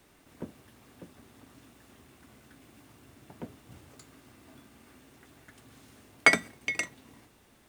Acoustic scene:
kitchen